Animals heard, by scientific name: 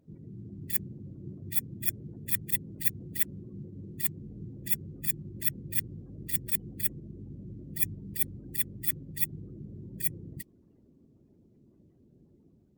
Tessellana orina